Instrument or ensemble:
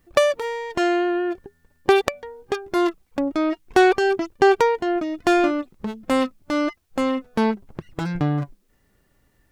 acoustic guitar